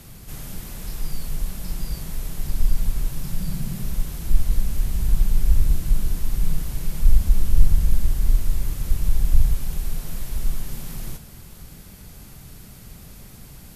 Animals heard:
Rock Wren